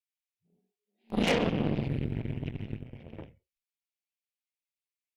A cool roar I created with a leopard roar and a human sneeze.
dinosaur, dino, roar, creature, monster